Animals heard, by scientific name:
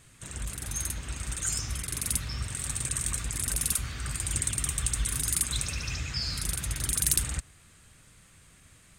Platypedia minor